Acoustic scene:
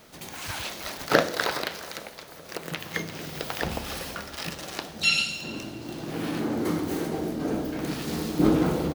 elevator